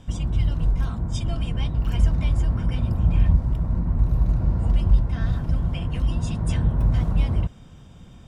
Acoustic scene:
car